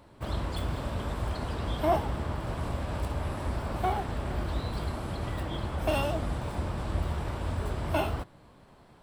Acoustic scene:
park